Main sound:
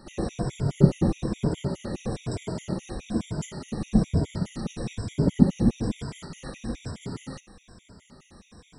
thunder